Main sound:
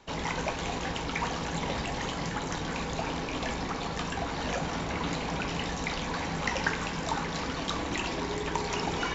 pump